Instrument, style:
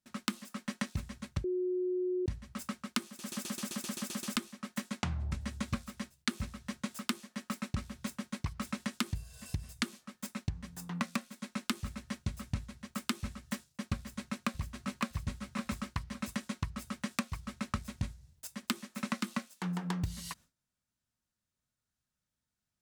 drum kit, rock